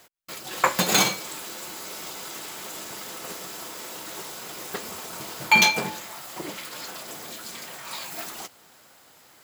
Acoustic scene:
kitchen